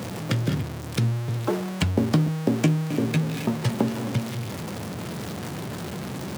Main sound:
guitar